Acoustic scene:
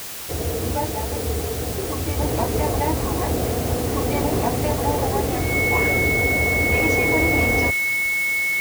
subway